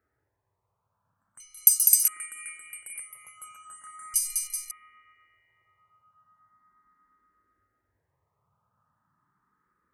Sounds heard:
bell